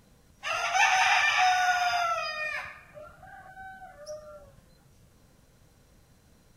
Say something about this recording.
Morning rooster (local time 5a.m.). Recorder - Tascam DR100mk3, mic - LOM Usi Pro